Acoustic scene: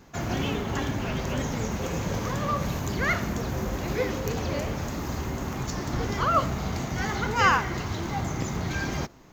park